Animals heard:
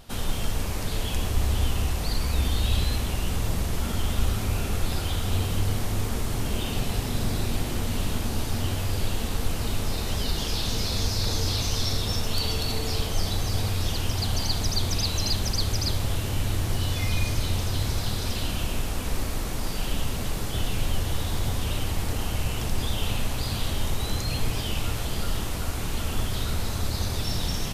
American Crow, American Robin, Eastern Wood pewee, Indigo Bunting, Ovenbird, Red-eyed Vireo, Wood Thrush